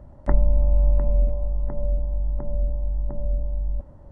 Plunk Slice Long
Slice of sound from one of my audio projects. A bassy synth sound. Edited in Audacity.
Plunk, Slice, Synth